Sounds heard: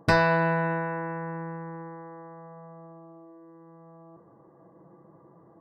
acoustic guitar, guitar, plucked string instrument, musical instrument, music